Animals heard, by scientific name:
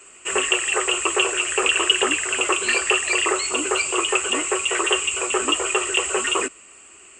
Boana bischoffi, Boana faber, Dendropsophus minutus, Leptodactylus latrans, Sphaenorhynchus surdus